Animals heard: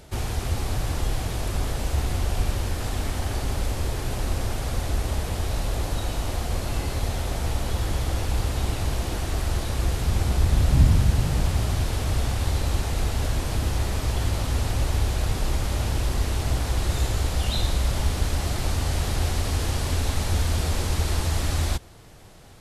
Gray Catbird